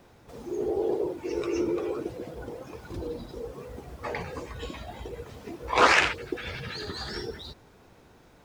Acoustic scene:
residential area